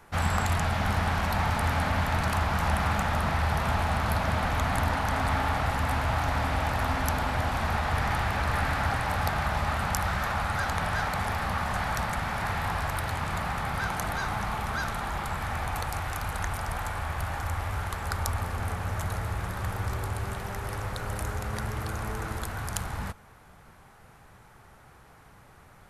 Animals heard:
American Crow, unidentified bird